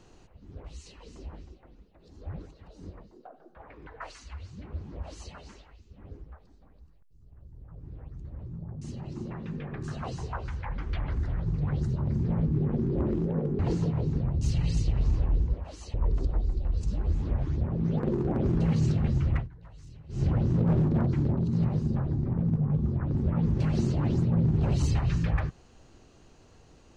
Hidden Track #22
All sounds and samples are remixed by me. A idea would be using this sound as a hidden track that can be heard on some artists music albums. e.g. Marilyn Manson.
alien, ambience, atmosphere, distortion, effect, electric, electronic, end, experimental, hidden, noise, processed, sample, track, vocoder, voice, weird